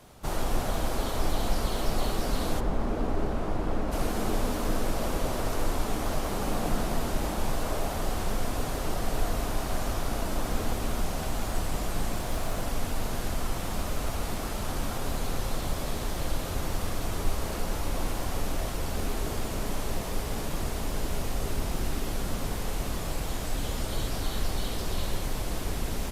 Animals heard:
Blackburnian Warbler, Ovenbird